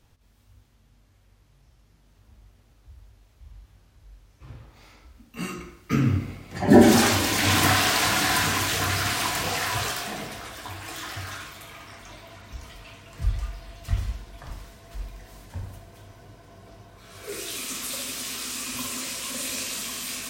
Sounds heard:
footsteps, running water, toilet flushing